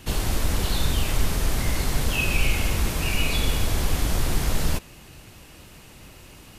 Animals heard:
American Robin, Blue-headed Vireo